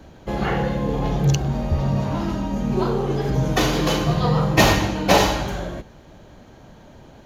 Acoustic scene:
cafe